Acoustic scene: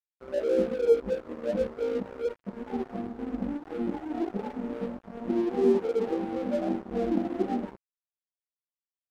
cafe